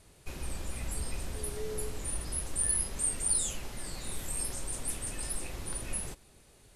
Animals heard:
Chestnut-capped Brushfinch, White-tipped Dove